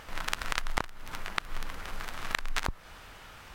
Short clicks, pops, and surface hiss all recorded from the same LP record.